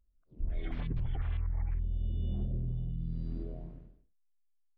Jingle Lose 00
An electronic and soft static lose jingle sound to be used in sci-fi games. Useful for when a character is dead, an achievement has failed or other not-so-pleasent events.
gaming, high-tech, indiedev, lose, lost, science-fiction